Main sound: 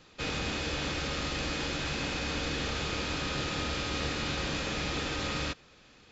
pump